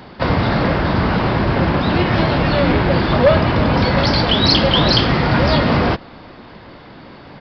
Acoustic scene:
park